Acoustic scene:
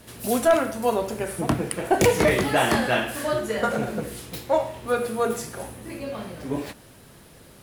crowded indoor